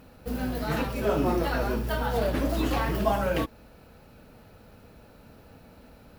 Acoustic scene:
crowded indoor